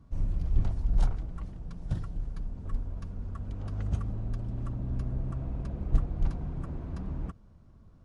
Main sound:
car